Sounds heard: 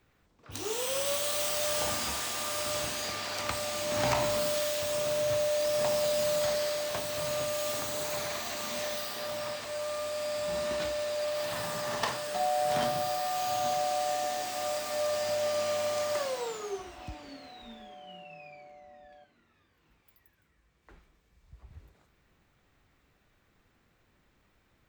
bell ringing, vacuum cleaner